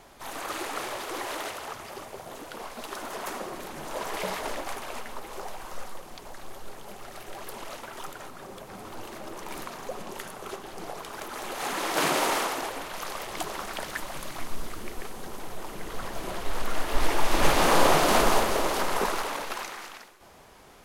Gentle waves coming in and out with some pebbles rolling. DR-100MKII uni directional. Rycote Mini Windjammer
coast, DR-100MKII, sea, South-West-England, waves